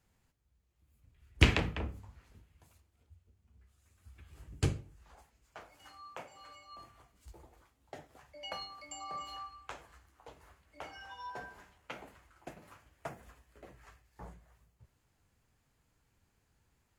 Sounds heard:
footsteps, phone ringing, wardrobe drawer open close